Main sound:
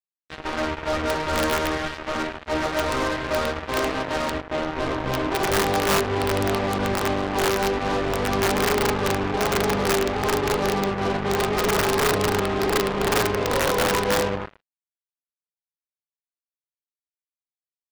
trumpet